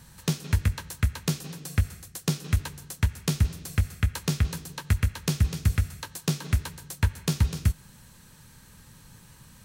A TR 707 drumloop with FX reverb, 80's like, 120 Bpm